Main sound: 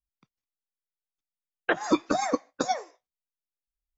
cough